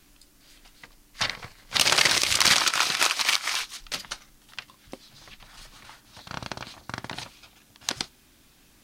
messing with paper
A recording of myself turning a piece of paper over in my hands and rustling it as if reading a letter or studying papers. There are a couple of 'scrumpling' sounds as the pages are thrown away.
reading, pages, turning, working, rustling, paper, studying